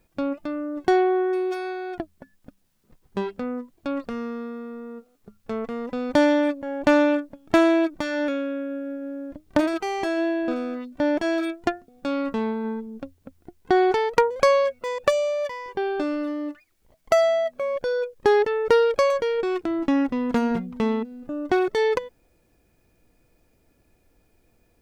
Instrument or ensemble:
acoustic guitar